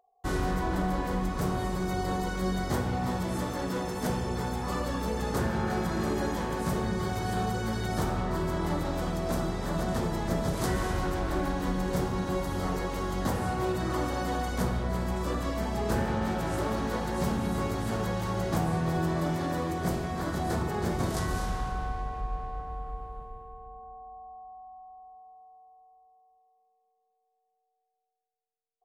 Orchestra Music
Genre: Epic Orchestra
Track: 60/100
strings, woodwinds, epic, piano, orchestra, brass, cinematic, bass, percussions